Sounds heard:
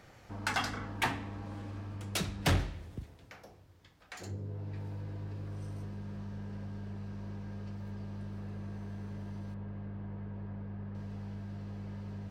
microwave